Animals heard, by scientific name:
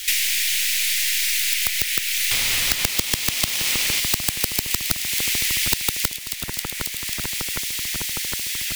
Metaplastes ornatus